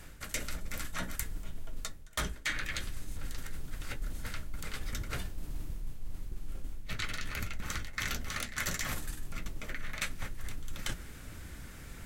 Window Blinds Open Close
Window blind opening and closing.